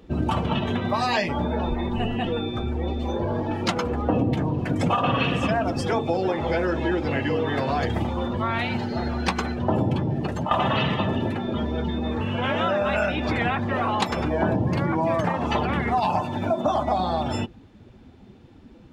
Pinball Hall Of Fame 1
Sounds from the Pinball Hall Of Fame in LAs Vegas.
game, pinball